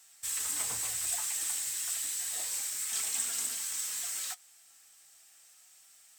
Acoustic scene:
kitchen